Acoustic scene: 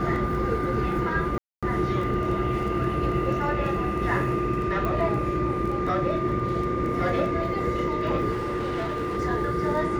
subway